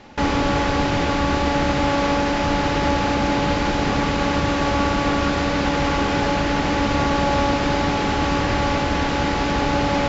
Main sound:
fan